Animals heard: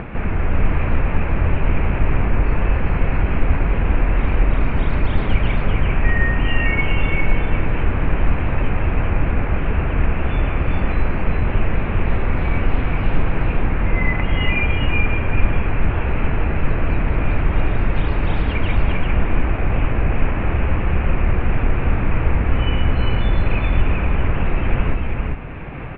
Hermit Thrush, Indigo Bunting, Mourning Warbler, Ovenbird, Red-eyed Vireo